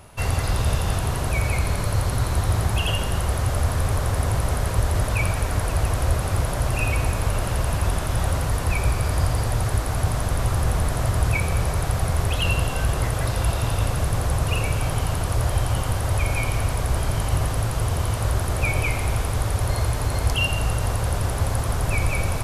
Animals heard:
Baltimore Oriole